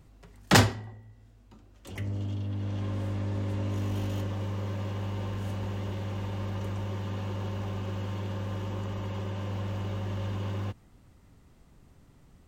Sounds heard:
microwave